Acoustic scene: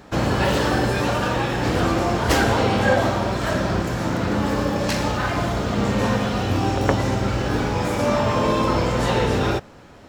cafe